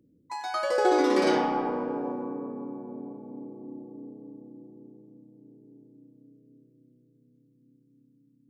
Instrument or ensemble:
dan tranh